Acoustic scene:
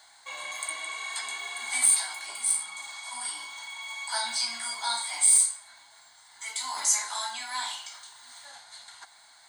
subway